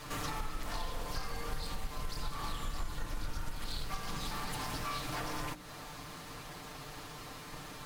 Rode Bells
Recorded in the village of Rode, Somerset, UK. Church bells (roughly half a mile away), rain, running water, birdsong, passing car.